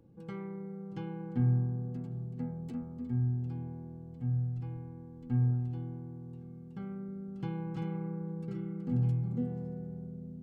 guitar Em
guitar, improvisation, live-recording, many-sounds